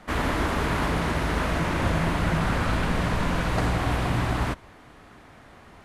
City Street Sounds - Auckland, New Zealand
This was recorded standing right next to the road on Quay Street in Auckland, New Zealand. Recorded on Wednesday 17th June 2015 at 4pm. It was a cloudy day with no rain.
You can hear cars driving past, people talking in the distance, footsteps and seagulls.